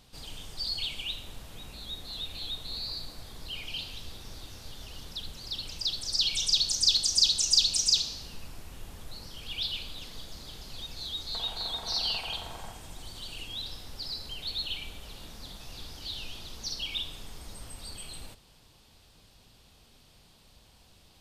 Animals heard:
Black-throated Blue Warbler, Blackpoll Warbler, Hairy Woodpecker, Ovenbird, Red-eyed Vireo, Tennessee Warbler